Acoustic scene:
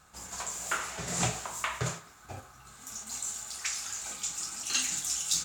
restroom